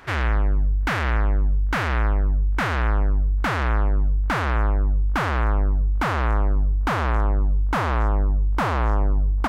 A set of 64 distorted kicks with gradually lowered equalizer frequency. This set is more like oldskool hardcore from the later 90's. The kick is only generated with SonicCharge MicroTonic. Good for oldskool hardstyle, nustyle hardstyle, jumpstyle and hardcore.
hardstyle, nustyle, jumpstyle, eq